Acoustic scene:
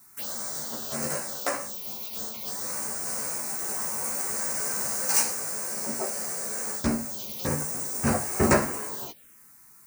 kitchen